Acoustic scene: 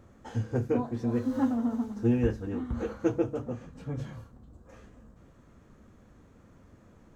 elevator